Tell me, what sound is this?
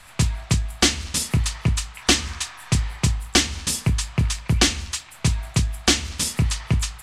Drum loop with ambient textures created by me, Number at end indicates tempo
beat, hip-hop, loop